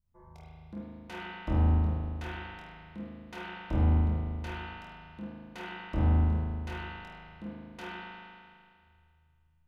Tribal-Bass
A simple tribal rhythm with bass percussion
Bass, Rhythm, Tribal